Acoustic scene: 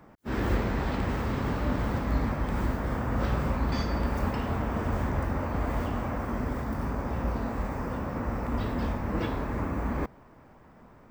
residential area